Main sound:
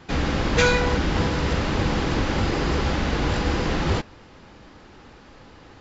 slide rail